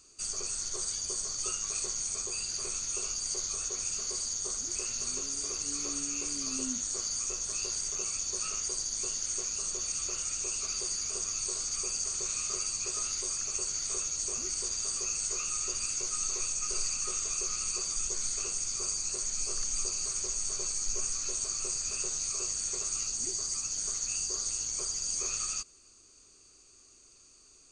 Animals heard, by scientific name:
Boana albomarginata, Boana faber, Leptodactylus latrans